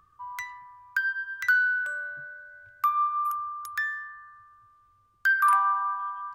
Limiter on: Hand Crank Music Box Amazing Grace
Old-Fashioned Hand-Crank Music Box - hymn Amazing Grace.
Music box rested on 3in x 5in piece of wood.
Audio with a "Limiter" on it, the other file had loud clicks, which were caused by the mechanism of the music box. This version uses a "Limiter" so the clicks are less noticeable.
Recorded in Learning Audio Booth
Microphone
USB Yeti mic, by Blue.
Music box image